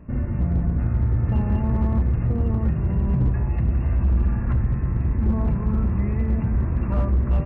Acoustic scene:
car